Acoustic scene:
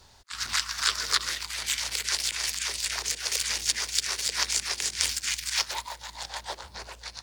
restroom